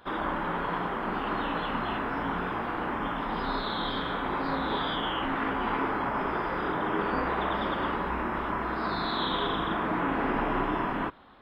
winter snow frost